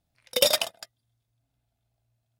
Ice Into Martini Shaker FF292
Dropping ice into martini shaker, ice hitting metal
ice, martini-shaker